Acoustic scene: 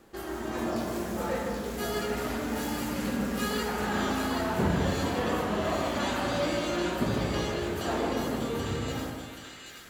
cafe